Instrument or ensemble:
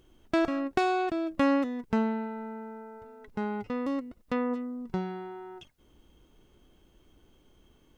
acoustic guitar